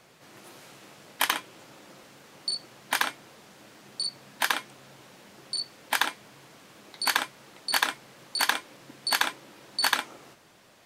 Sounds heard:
camera, mechanisms